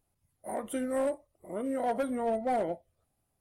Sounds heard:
speech, human voice